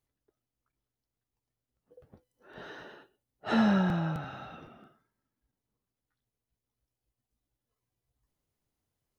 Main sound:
sigh